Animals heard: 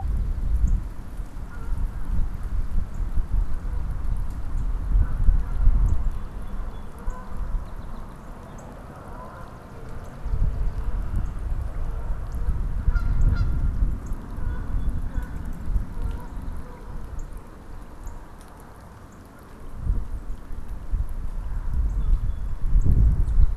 Canada Goose, Northern Cardinal